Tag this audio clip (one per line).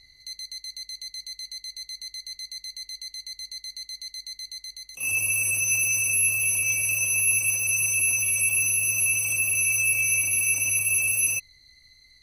alarm
clock
compression
sample